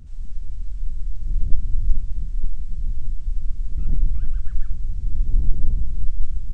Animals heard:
Band-rumped Storm-Petrel